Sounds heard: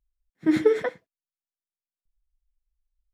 laughter, human voice